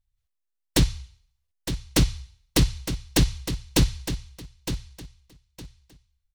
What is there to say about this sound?
Metal Bass Drum
Perfect Metal Kick/Bass Drum.
bass, beat, blast, breakdown, deathcore, double, drum, hardcore, heavy, kick, tight, wet